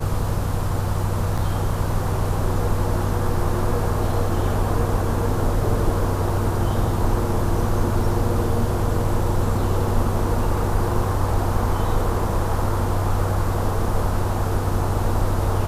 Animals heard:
Blue-headed Vireo